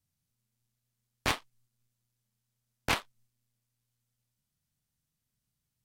1983 Atlantex MPC analog Drum Machine clap sound